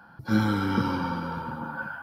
sigh collection air breath respire